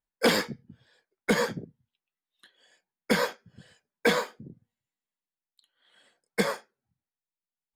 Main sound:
cough